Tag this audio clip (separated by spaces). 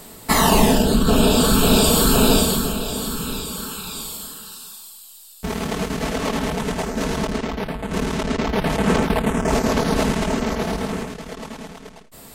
explosion video artillery games war bomb boom game explosive destruction army military